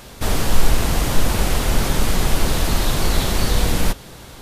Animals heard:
Ovenbird